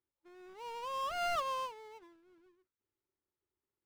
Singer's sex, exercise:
female, arpeggios